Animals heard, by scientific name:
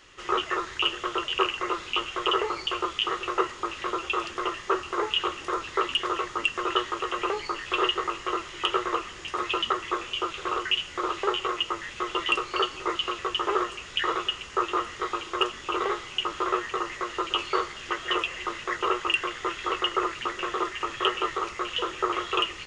Boana faber, Dendropsophus minutus, Leptodactylus latrans, Sphaenorhynchus surdus